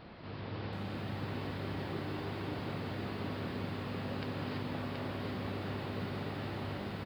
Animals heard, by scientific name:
Poecilimon affinis